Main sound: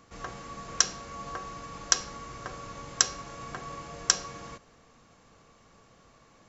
valve